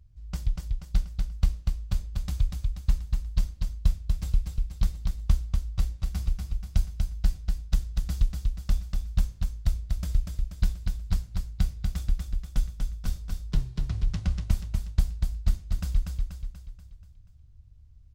Jerusalema 124 bpm - Drum set
This is my drum set recording to the song Jerusalema by Master KG.
124bpm, drums, jerusalema, mix, song